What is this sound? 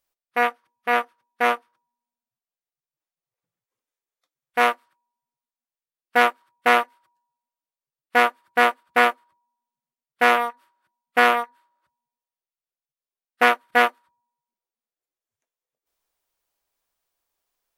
Brass Bulb Horn 1
Old Brass Horn. Recorded with MOTU Traveler and AT 2035
Bulb, Horn, Old, Rubber, Squeeze